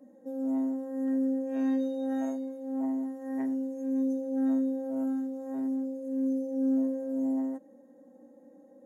Singing Bowl singing
Tibetan singing bowl played with soft mallet.
Low cut for ya n all.
Rode NTK mic as per usual.
Namaste!
bowl, meditation, sing, yoga